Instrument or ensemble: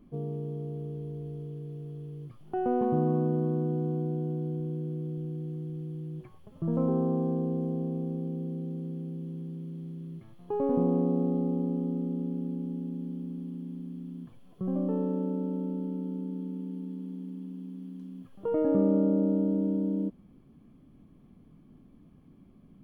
electric guitar